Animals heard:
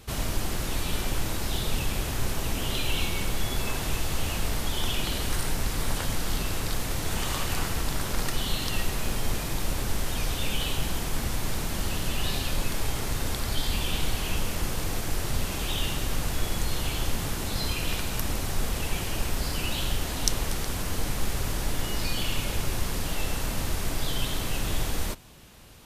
Hermit Thrush, Red-eyed Vireo